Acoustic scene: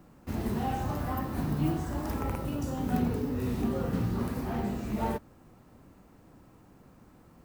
cafe